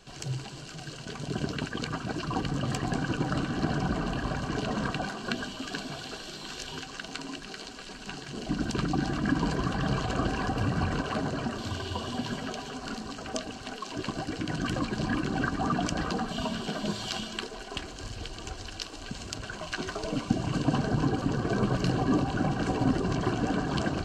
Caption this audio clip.
Scuba bubbles
Recorded during one of my scuba diving trips.